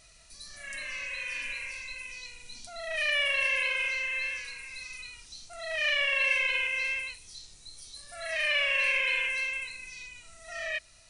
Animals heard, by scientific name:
Adenomera diptyx, Physalaemus albonotatus